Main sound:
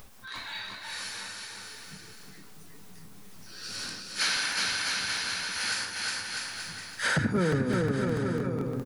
sigh